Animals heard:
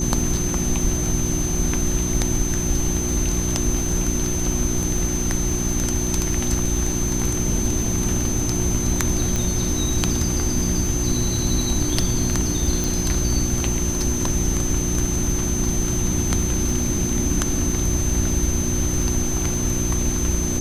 Winter Wren